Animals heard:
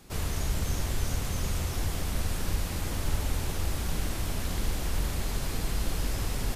Black-and-white Warbler, Yellow-rumped Warbler